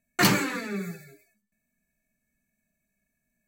Dumpster Shutdown
(CAUTION: Adjust volume before playing this sound!)
A separate sound clip from "Dumpster_Press_2" mostly rendered as the end when the machine is finished and shutting down.
Compressor, Dumpster, Factory, Machine, Machinery, Mechanical, Sci-Fi